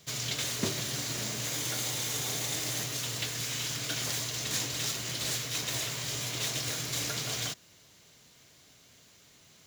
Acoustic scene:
kitchen